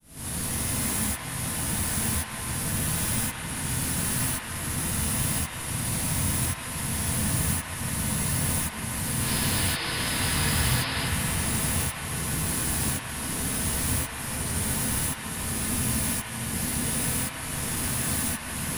Recorded near a farmhouse with crickets in the garden. In the distance you can sometimes hear cars from a road.
Recorded in Gasel, Switzerland.